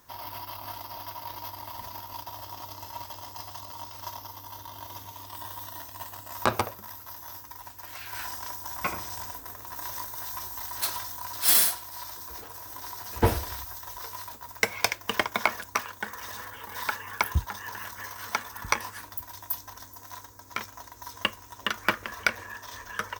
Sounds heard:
coffee machine, cutlery dishes, wardrobe drawer open close